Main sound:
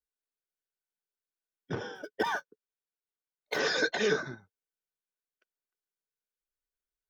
cough